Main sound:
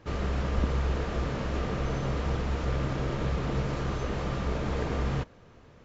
fan